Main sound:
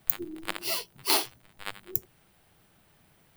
sniff